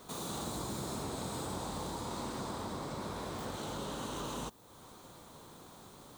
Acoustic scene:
street